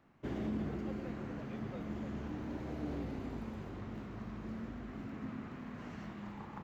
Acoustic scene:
street